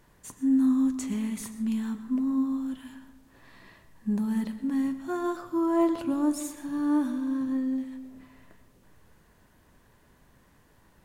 Soft lullaby in Spanish. Could suit horror story.